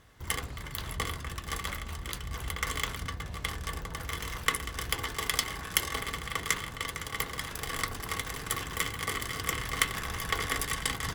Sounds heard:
rain, water